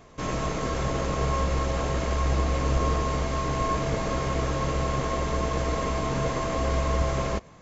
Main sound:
fan